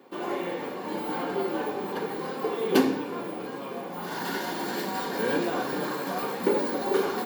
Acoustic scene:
cafe